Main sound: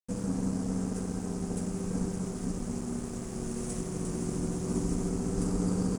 bus